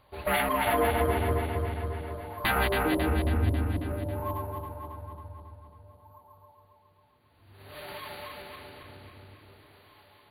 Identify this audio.
This is used by fliter of a vst BP 48 FX using a sharp nice smoothing synth sound
Acoustic, Bass, Beat, Celtic-Harp, Drum, Drums, Ethnic, Faux, Funk, Guitar, Harp, Hit, Japanese, Koto, Loop, Melody, Music, Nylon, Plucked, Rhythm, Snare, Snickerdoodle, String, Strings